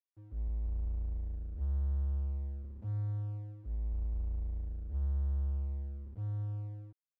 Bass loop for hip hop music